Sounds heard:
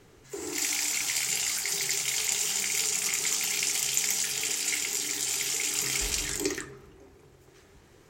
running water